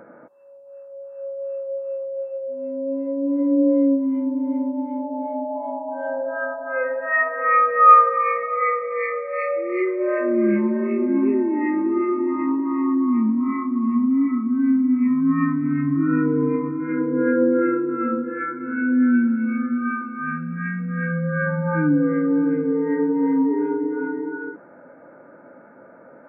made with vst instruments
ambience, ambient, atmosphere, background, background-sound, dark, deep, drama, drone, film, hollywood, horror, mood, movie, pad, scary, sci-fi, soundscape, space, spooky, suspense, thrill, thriller, trailer